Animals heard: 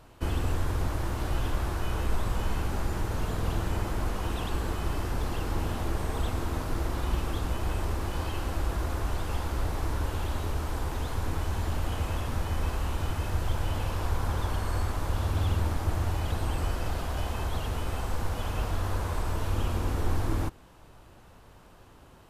Red-breasted Nuthatch, Red-eyed Vireo